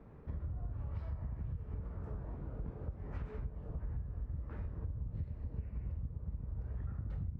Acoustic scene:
residential area